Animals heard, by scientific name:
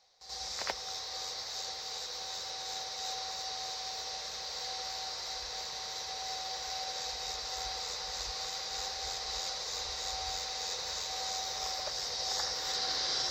Megatibicen dealbatus